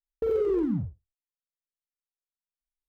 Similar to "Attack Zound-01" but lower in pitch. This sound was created using the Waldorf Attack VSTi within Cubase SX.